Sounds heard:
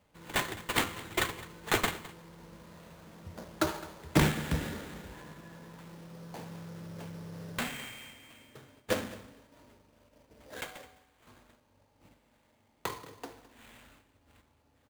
cutlery dishes, microwave